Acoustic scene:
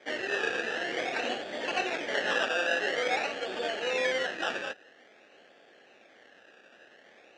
crowded indoor